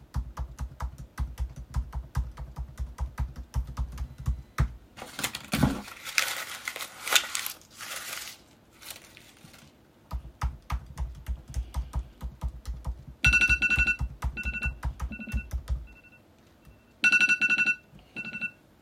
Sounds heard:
keyboard typing, phone ringing